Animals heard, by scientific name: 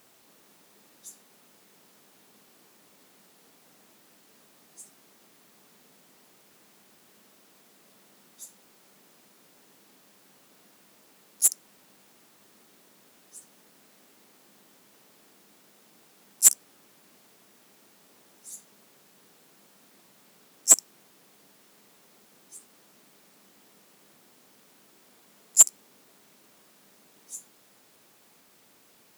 Psorodonotus macedonicus